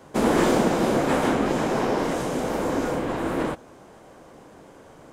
Moscow subway train ride - interior ambience - Kaluzhsko-Rizhskaya subway line XY mics
Moscow subway train ride - interior ambience, people talking, intercom announcements, some guy trying to sell some books to passengers.
Made with Roland R-26's built-in XY mics.
announcement, field-recording, subway, train